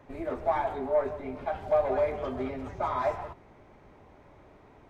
crowd at the fence during a race
This is a recording of the crowd during a horse race at Arapahoe Park in Colorado. They are really loud and excited.